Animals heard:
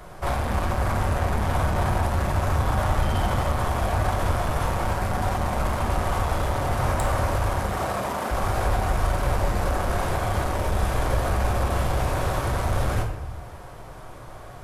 Blue Jay